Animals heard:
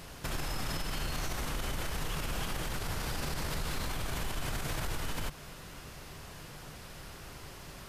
Black-throated Green Warbler, Pine Warbler, Red-eyed Vireo